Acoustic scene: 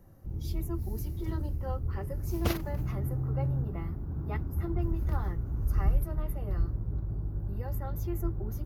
car